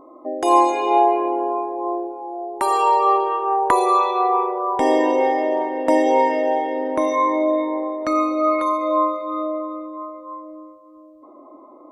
A chord progression in C minor made on LMMS, played on bells put through phasing and delay. If you make music using this, please leave a link under this post.
bells, reverb, ringing, echo